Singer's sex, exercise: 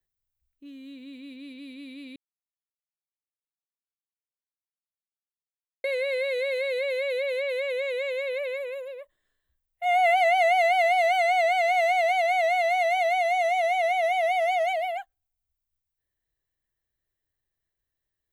female, long tones